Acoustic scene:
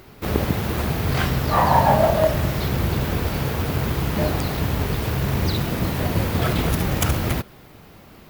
park